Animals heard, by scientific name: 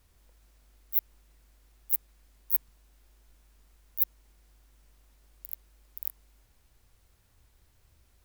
Phaneroptera nana